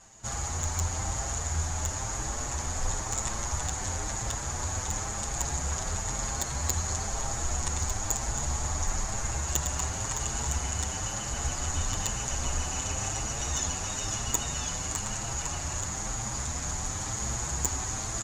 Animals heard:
Blue Jay, Northern Flicker, Red-winged Blackbird